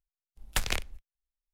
Breaking small bone (Finger)
The sound of opening a banana transformed into something that might hurt.
soundtrack, hurt, injury, accident